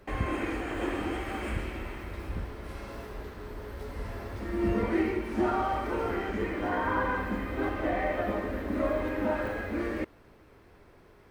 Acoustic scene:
subway station